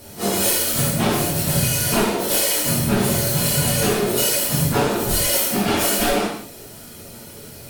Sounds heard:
drum, drum kit, percussion, musical instrument, music